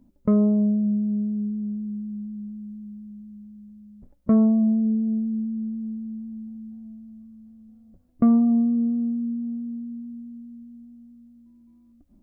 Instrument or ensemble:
electric guitar